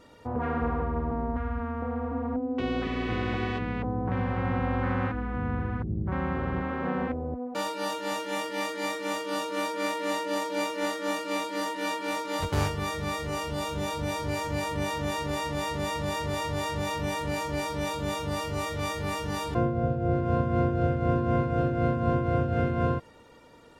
Prophet '08 Morphagene reel
A selection of custom made pads from my Prophet '08, spliced into a reel for the wonderful Make Noise Soundhack Morphagene.